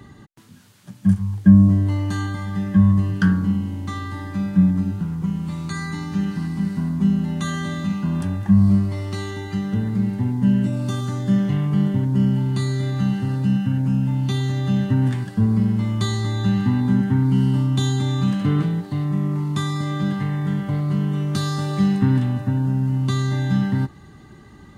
sad melody (guitar)
guitar, melody, sad, sadness